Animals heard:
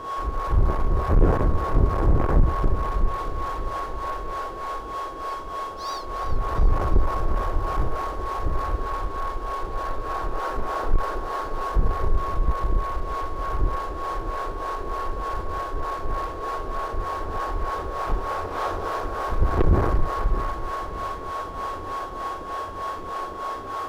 Hawaii Amakihi